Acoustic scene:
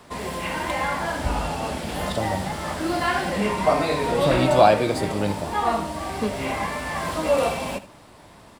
restaurant